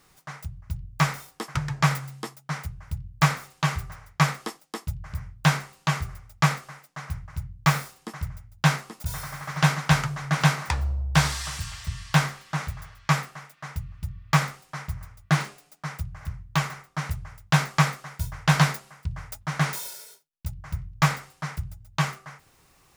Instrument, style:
drum kit, latin